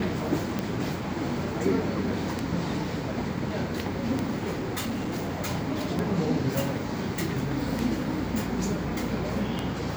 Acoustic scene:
subway station